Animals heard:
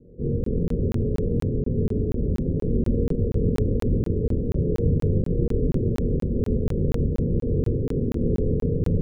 Ovenbird, Red-eyed Vireo